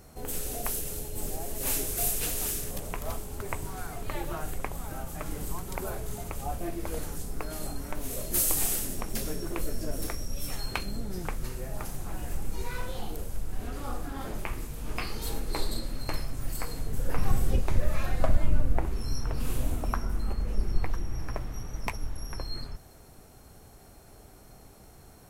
At a department store checkout lane. One can hear the sounds of the cash-registers ringing out various items. Recorded with r-05 built in microphones
ambiance, beep, beeping, cart, cash, cash-register, department-store, hum, mall, men, moving, register, shop, shopping-mall, store, walking, women